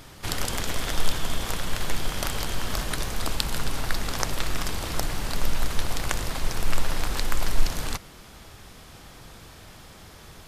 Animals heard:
Hairy Woodpecker